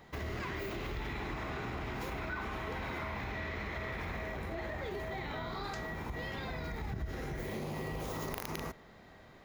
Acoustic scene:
residential area